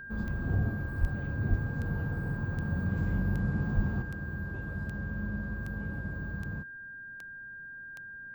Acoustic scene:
bus